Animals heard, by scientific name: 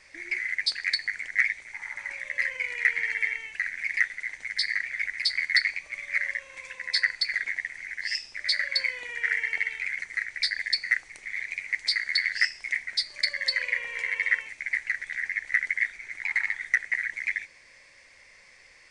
Boana raniceps, Dendropsophus minutus, Dendropsophus nanus, Physalaemus albonotatus, Pithecopus azureus